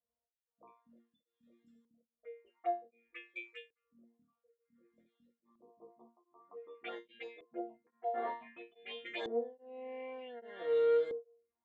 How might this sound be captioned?
1115 tombola cracklebox clicking timestretch
I took Tombola's recording of a cracklebox clicking and emitting a kazoo-like sound at the end. Using Audacity, I transformed it by stretching the time by -70%.